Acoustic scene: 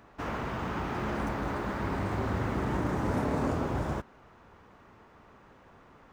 street